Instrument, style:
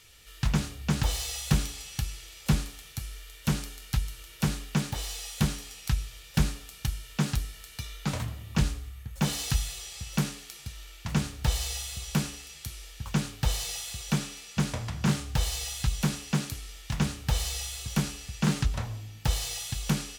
drum kit, jazz